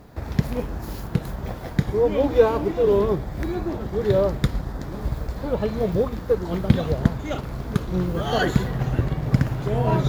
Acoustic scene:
park